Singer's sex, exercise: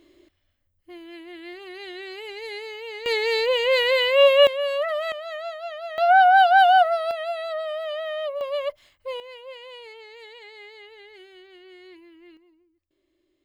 female, scales